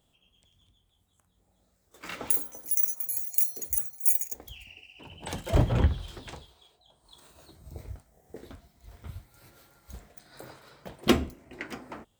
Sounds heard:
bell ringing, door open close, footsteps, keychain